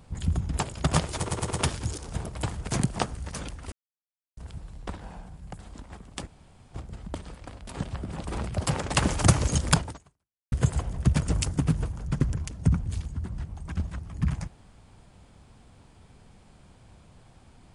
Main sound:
horse neigh